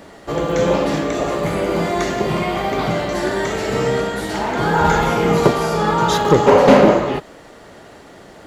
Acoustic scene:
cafe